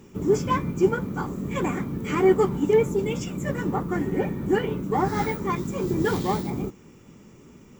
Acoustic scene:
car